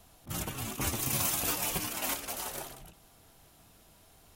ZOOM0002 XY Edit
Gravel hitting metal sheet/slide
sound, classwork, field-recording